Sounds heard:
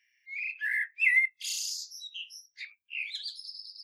bird, wild animals, animal